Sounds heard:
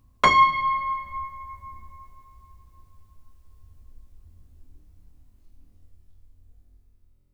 piano, keyboard (musical), musical instrument, music